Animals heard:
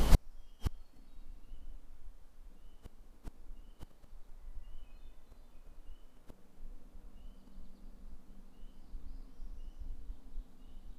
American Goldfinch, Hermit Thrush, Northern Parula, Ovenbird